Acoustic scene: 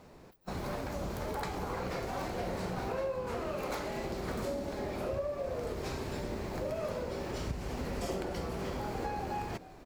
restaurant